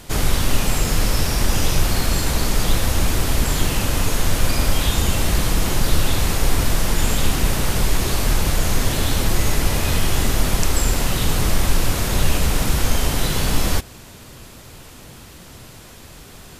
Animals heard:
Black-throated Green Warbler, Golden-crowned Kinglet, Hermit Thrush, Red-eyed Vireo